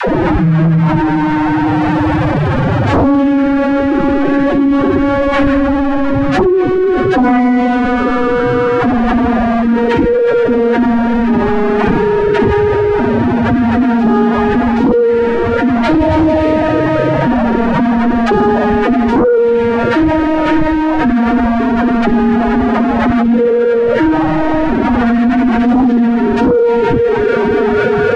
Tokyo - Steel Drums
Be lying if I said this was hi-fi. Me in a Tokyo drum museum improvising on an instrument I've never played before. Very few single hits but some loopable stuff maybe. There is some outside noise at times but nothing too bad. Been slightly eq'd and compressed in Ableton. Recorded in May 2008 on a Zoom H4.